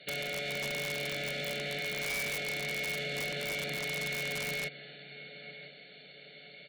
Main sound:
pump